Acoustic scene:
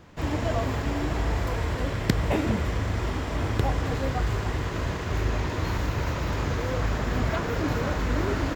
residential area